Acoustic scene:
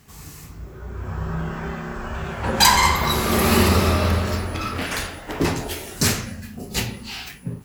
elevator